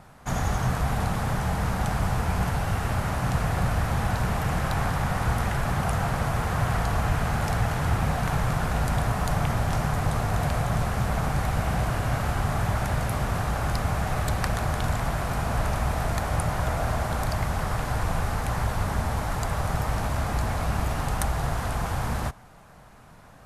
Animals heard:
Downy Woodpecker